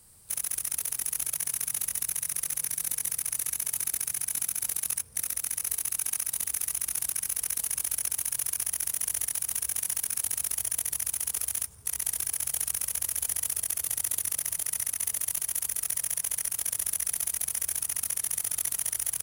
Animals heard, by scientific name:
Tettigonia viridissima